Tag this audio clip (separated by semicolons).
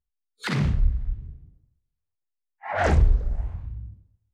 Buff; Game; level; lvl; Positive; Power; up; Video